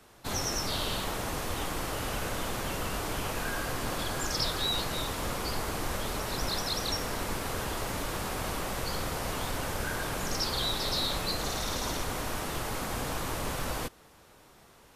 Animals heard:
Dusky Flycatcher, Fox Sparrow, MacGillivray's Warbler, Mountain Chickadee, Mountain Quail, Western Tanager